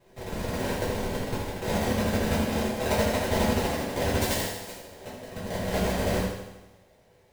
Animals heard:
Red-eyed Vireo